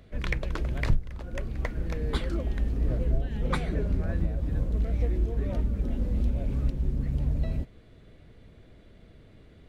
viking musicians
Went to a viking gathering in Bork, in southwest jutland. About four musicians walked around the market, while playing this very nice music. I stood about 10 m. away, in the back, so there's a little noise and chatter from bypassers and a little crowd just standing there listening.
Recorded with a Sony HI-MD walkman MZ-NH1 minidisc recorder and two WM-61A Panasonic microphones Edited in Audacity
bark, barking, crowd, dog, dogs, fieldrecording, midieval, music, musicians, outdoor, people, talk, viking, vikings